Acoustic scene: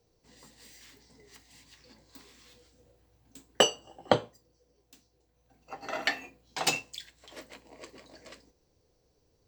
kitchen